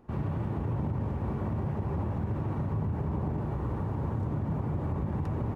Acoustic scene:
car